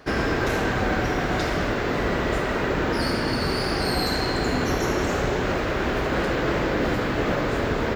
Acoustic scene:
subway station